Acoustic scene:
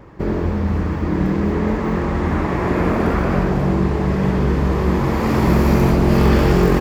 street